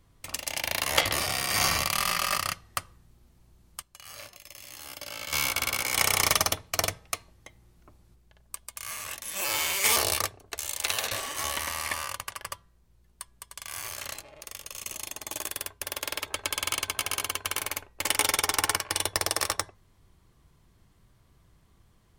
Squeaky Chair 01A
Close-mic of a super squeaky office chair. This version is medium to slow creaks.
Earthworks TC25 > Marantz PMD661
creak, groan, popping, pops, snap, squeak